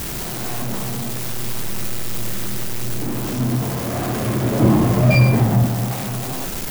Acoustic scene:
elevator